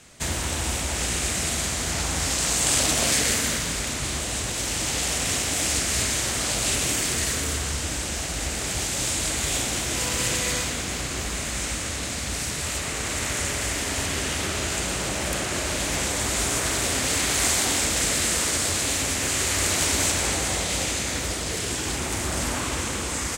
Artesh Highway 2017-02-13
On a cold and snowy morning, I walked from a back alley to the side of the highway and went on an overpass.
You can hear my footsteps on snow, my chattering teeth, cars passing by, people talking, and a busy highway.
Recording date and time: 2017-02-13 08:07 IRST
Recording Device: Stereo microphones on Blackberry DTEK-50 Smartphone
Subway, Iran, Tehran, City, Stereo, Ride, station, Metro, Binaural, Trains, Urban, Field-recording, Transport